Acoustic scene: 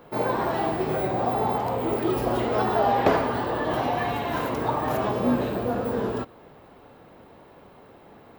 cafe